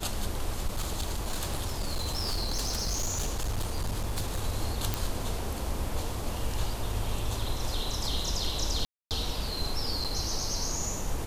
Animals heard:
Black-throated Blue Warbler, Eastern Wood pewee, Ovenbird